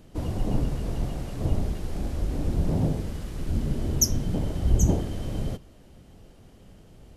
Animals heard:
Yellow Warbler